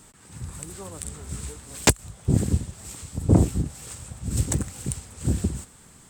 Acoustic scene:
residential area